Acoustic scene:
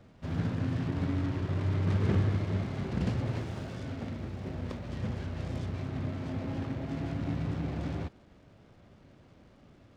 bus